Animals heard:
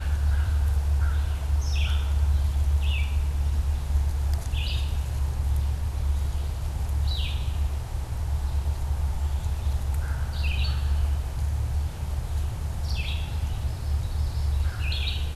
American Crow, Red-eyed Vireo